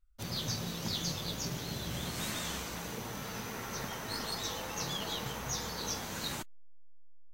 pajaritos morning
birds morning house
birds, house